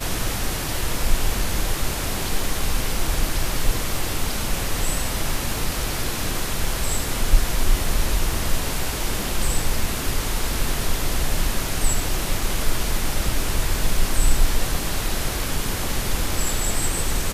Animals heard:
Golden-crowned Kinglet